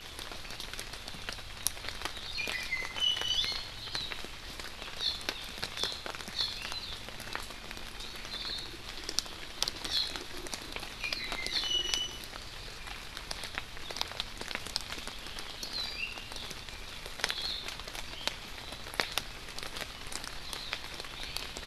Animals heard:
Hawaii Akepa, Iiwi